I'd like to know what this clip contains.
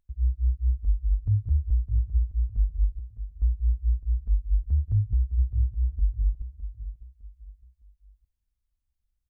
basswobble2step
Bass wobble that oscillates every 2 beats at 140bpm.
140, 2step, 320, bass, dubstep, future-garage, wobble